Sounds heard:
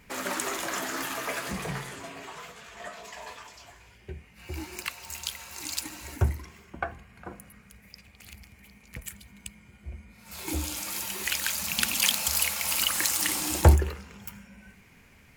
running water, toilet flushing